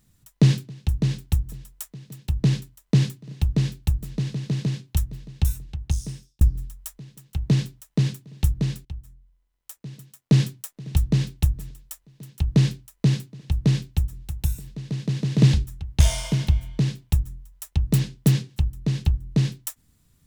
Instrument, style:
drum kit, funk